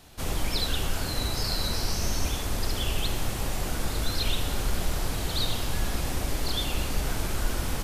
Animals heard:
Black-throated Blue Warbler, Red-eyed Vireo